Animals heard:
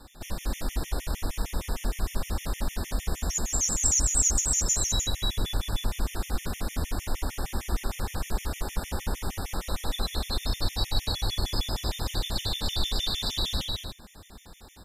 Black-and-white Warbler, Black-capped Chickadee, Ovenbird, Winter Wren